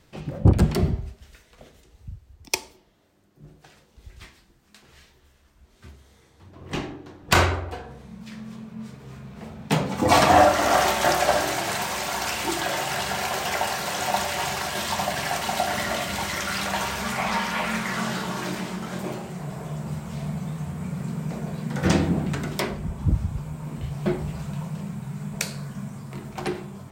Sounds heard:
door open close, footsteps, light switch, running water, toilet flushing